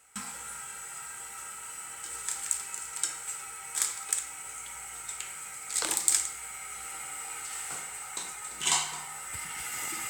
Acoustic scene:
restroom